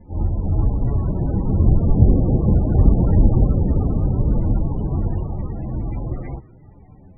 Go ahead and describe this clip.
Reprocessed recording from 2018. Moderate rain recorded in attic. Shingled roof. Discovered mic bump at approx 17-18 secs.